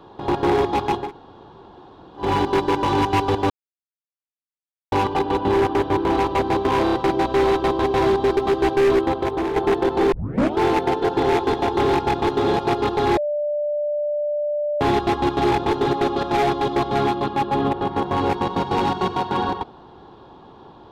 history of old times in past final done on keyboard
historical, long-time-ago, space-times, Vikings, history, middle-ages, all-the-ages, old-times, WWII